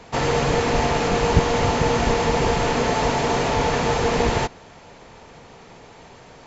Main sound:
fan